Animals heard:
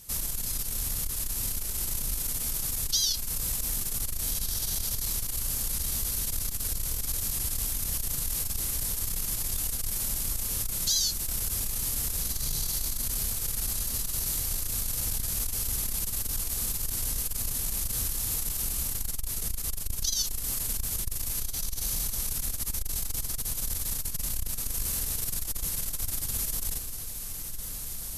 Hawaii Amakihi